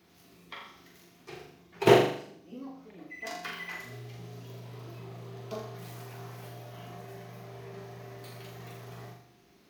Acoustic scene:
kitchen